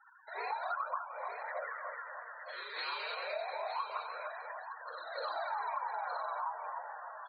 a lo fi aural interpretation of an alien landscape.....circa 1950.
sci-fi, alien-landscape, b-movie, 50s, alien-effects, spaceship, alien-fx